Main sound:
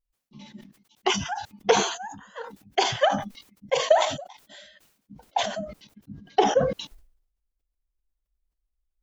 cough